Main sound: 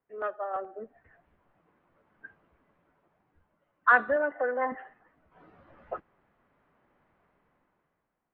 sigh